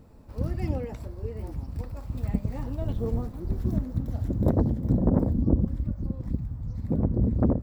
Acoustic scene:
residential area